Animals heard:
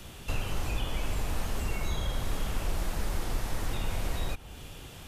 Red-eyed Vireo, Scarlet Tanager, Wood Thrush